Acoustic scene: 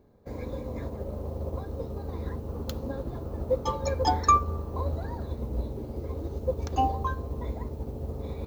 car